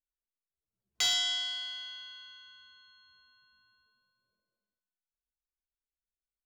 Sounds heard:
bell